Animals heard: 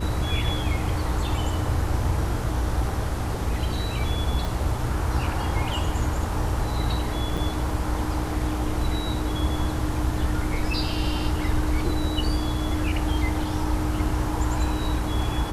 Black-capped Chickadee, Red-winged Blackbird